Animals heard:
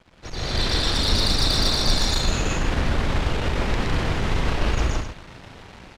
Ovenbird